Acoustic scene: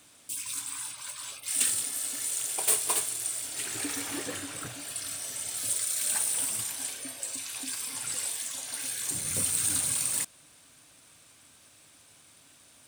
kitchen